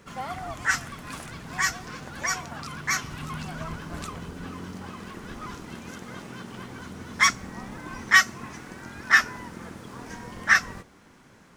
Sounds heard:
fowl, livestock and farm animals and working animals, animal